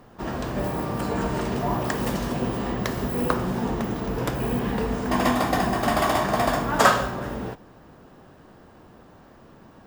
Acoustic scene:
cafe